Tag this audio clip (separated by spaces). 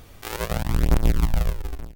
distortion electronic explosion